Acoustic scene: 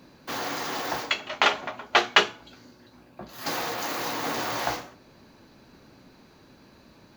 kitchen